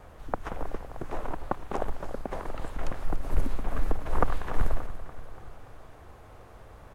footsteps in the snow
I recorded this audio file with tascam dr-40 walking in the snow